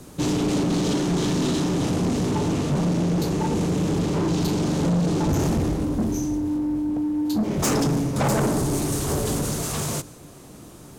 recordings was made from inside the elevator itself.